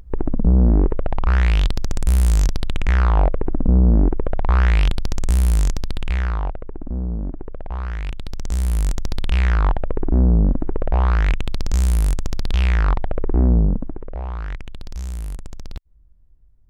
bass stretch 3
Raw analog Bass stretch sounds, oscillating goodness, from my Moog Little Phatty + the CP-251 voltage attenuator plugged into the pitch cv control
analog, bass, stretch, synth